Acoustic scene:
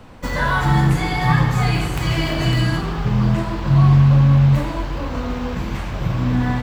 cafe